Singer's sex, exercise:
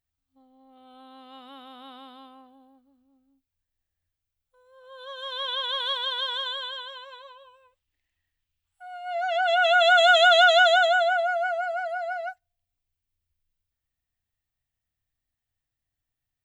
female, long tones